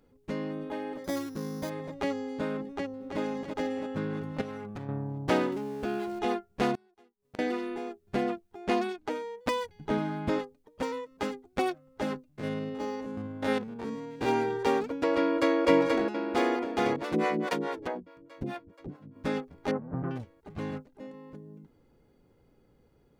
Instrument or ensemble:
acoustic guitar